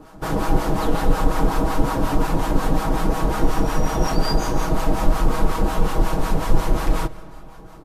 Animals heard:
Black-throated Green Warbler, Red-eyed Vireo